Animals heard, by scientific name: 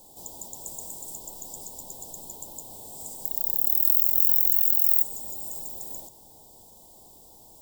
Saga hellenica